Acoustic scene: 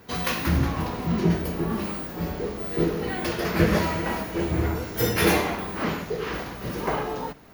cafe